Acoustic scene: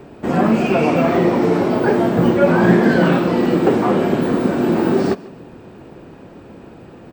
cafe